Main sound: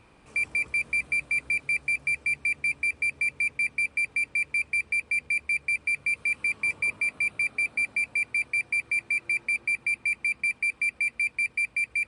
beep or bleep